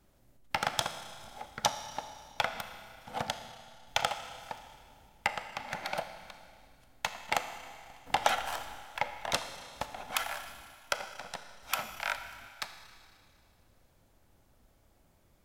Telephone Handling
Sounds of handling a plastic stationary telephone. Zoom H2 recording, close distance, windshield, low gain.